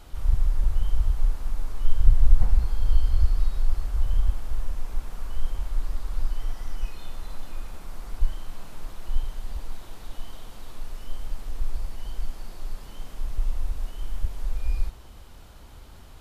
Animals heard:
Hermit Thrush, Northern Parula, Ovenbird, Red-winged Blackbird, Yellow-rumped Warbler